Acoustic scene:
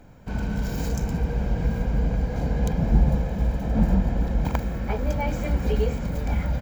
subway